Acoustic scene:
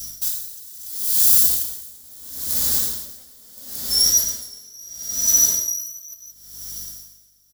street